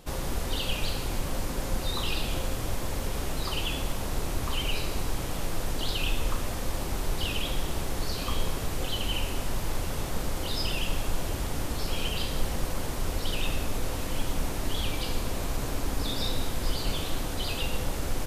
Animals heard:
Red-eyed Vireo